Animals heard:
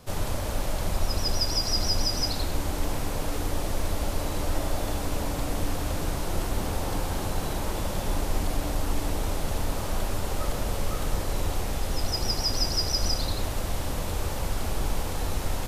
Black-capped Chickadee, Yellow-rumped Warbler